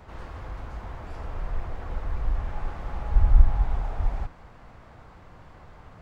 outside, near motorway, wind, flagpoles
setnoise, outside, motorway, wind, flagpoles